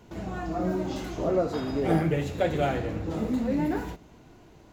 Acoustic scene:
restaurant